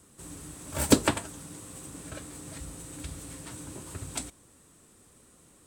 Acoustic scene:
kitchen